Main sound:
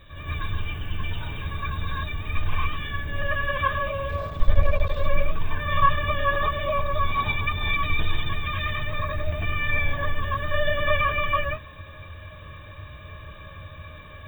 mosquito